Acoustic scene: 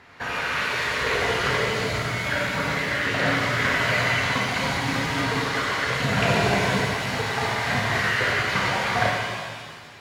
kitchen